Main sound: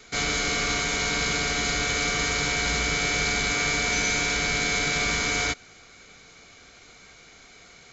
pump